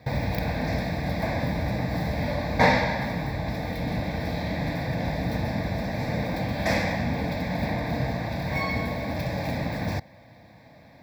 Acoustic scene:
subway station